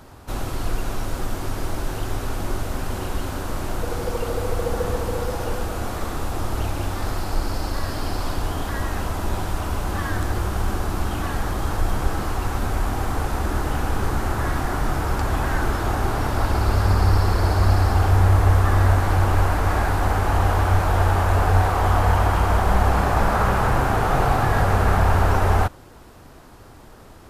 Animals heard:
American Crow, Pine Warbler